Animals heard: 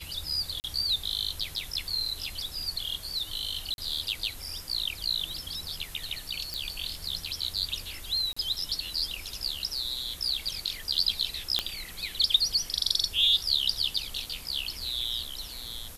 Eurasian Skylark